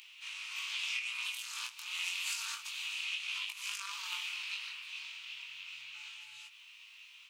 The sound of British Touring Cars racing around Thruxton during qualifying. Stereo. Recorded with Nokia Lumia 1520